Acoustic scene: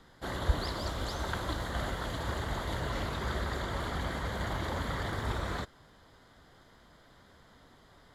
park